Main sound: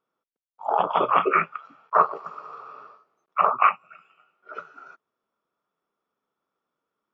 sniff